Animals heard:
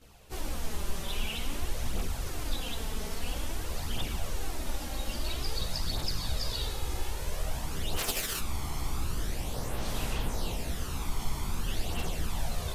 Ovenbird, Red-eyed Vireo